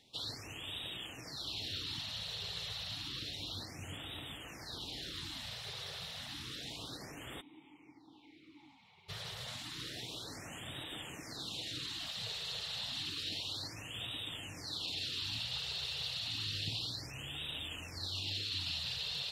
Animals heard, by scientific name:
Henicopsaltria eydouxii